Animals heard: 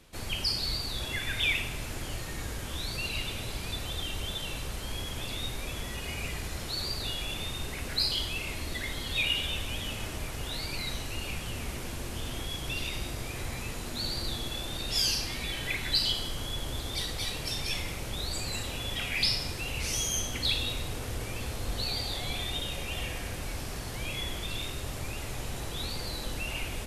Eastern Wood-Pewee, Gray Catbird, Great Crested Flycatcher, Veery